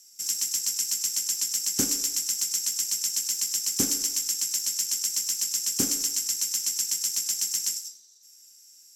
Happy Trance - Tambourine - 120bpm
Part of the Happy Trance pack ~ 120 Bpm
These is an original, rhythmatic, catchy, synthesized tambourine shaker, ready to be looped & built upon